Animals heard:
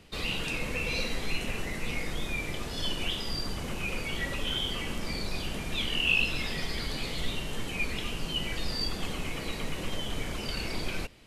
Apapane, Hawaii Creeper, Iiwi, Red-billed Leiothrix